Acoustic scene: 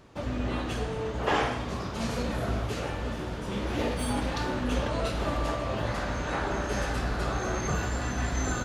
cafe